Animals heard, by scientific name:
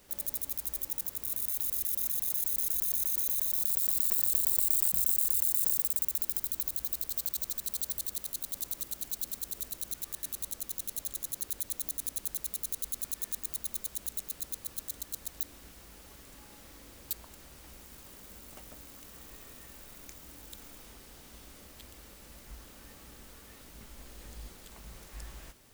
Conocephalus dorsalis